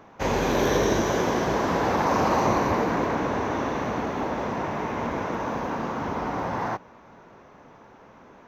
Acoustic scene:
street